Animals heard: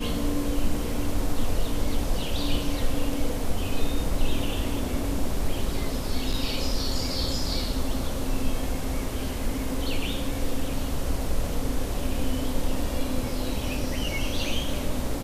Black-throated Blue Warbler, Ovenbird, Red-eyed Vireo, Rose-breasted Grosbeak